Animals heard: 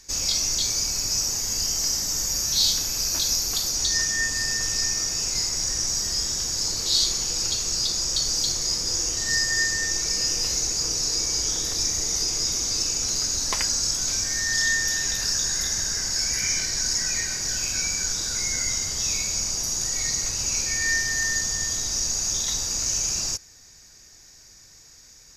Buff-throated Woodcreeper, Hauxwell's Thrush, unidentified bird